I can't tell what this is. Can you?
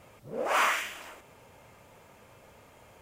saltar mover volar